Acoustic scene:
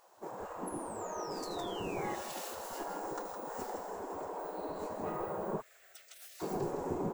car